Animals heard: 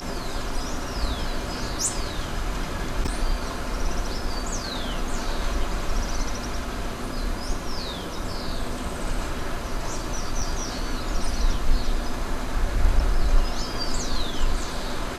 Common Tody-Flycatcher, Rufous-collared Sparrow, Yellow-faced Grassquit